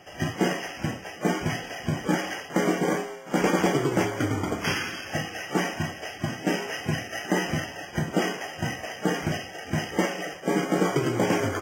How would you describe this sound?
REKiddrums3Elements
3rd unedited clip with faster tempo drum beat same kid...
beat, dirty, drum, lofi, loop, percussion, roll